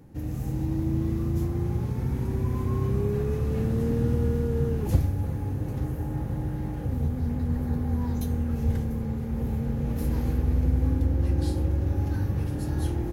Bus ride
Captured a bit of a bus journey on a single decker out of town... sat towards the back to focus on engine noise but still reasonably busy. Faint background sound of automated announcements before each stop and doors opening / closing. Voice Recorder Pro with Samsung Galaxy S8 internal mics > Adobe Audition.